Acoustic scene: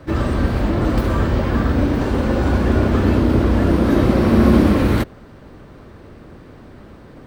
street